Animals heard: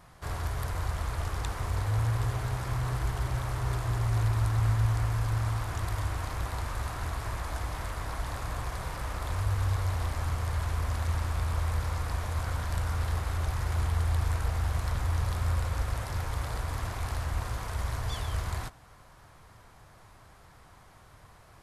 Yellow-bellied Sapsucker